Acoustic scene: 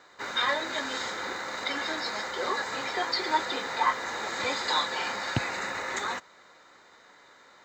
bus